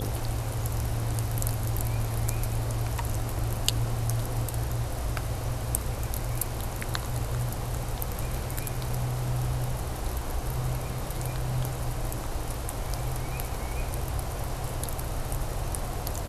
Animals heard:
Tufted Titmouse